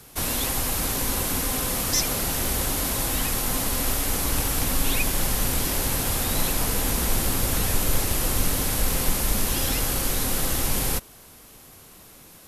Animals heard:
Hawaii Amakihi, House Finch